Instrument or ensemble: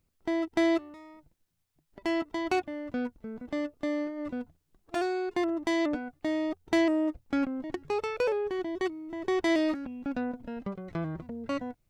acoustic guitar